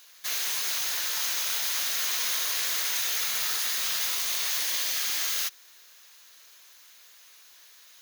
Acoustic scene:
restroom